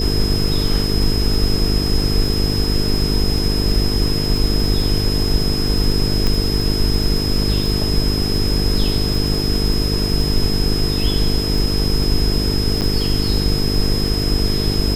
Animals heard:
Blue-headed Vireo